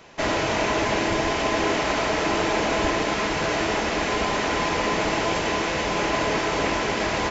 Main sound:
fan